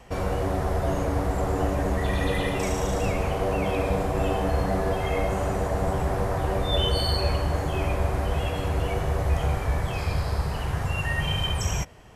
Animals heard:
American Robin, Wood Thrush